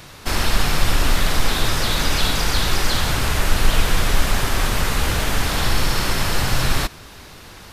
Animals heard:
Ovenbird, Pine Warbler